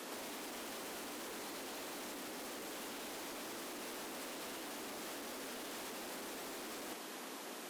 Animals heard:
Red-eyed Vireo